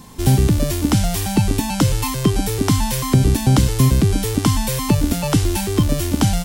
Funny little colored teddy bears dancing over the rainbow at the dance floor of electronic madness.
fun, electronic, loop, music, electro, funny, synth